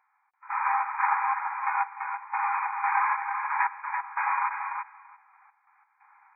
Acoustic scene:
crowded indoor